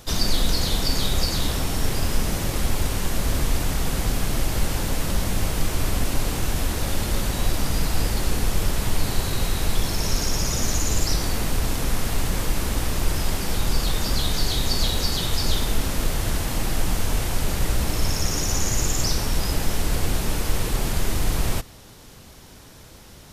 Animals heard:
Black-throated Green Warbler, Northern Parula, Ovenbird, Winter Wren